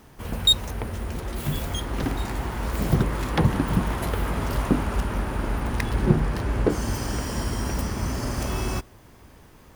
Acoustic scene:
bus